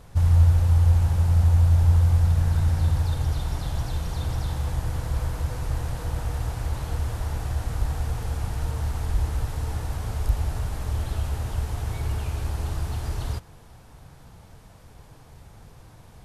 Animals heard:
Ovenbird